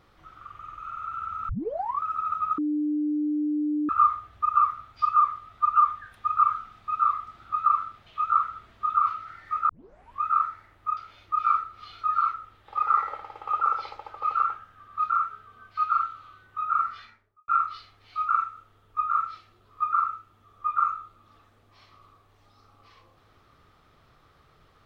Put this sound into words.
sound of birds in my backyard